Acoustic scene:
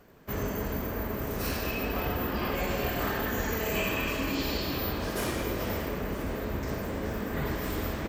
subway station